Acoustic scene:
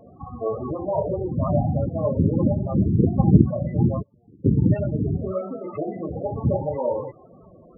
crowded indoor